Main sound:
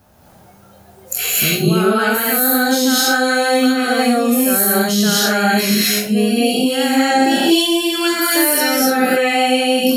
sigh